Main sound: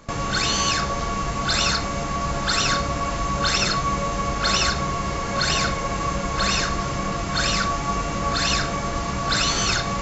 slide rail